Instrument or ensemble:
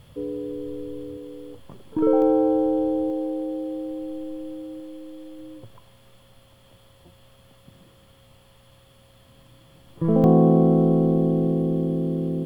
electric guitar